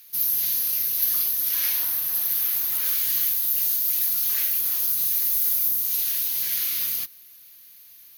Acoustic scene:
restroom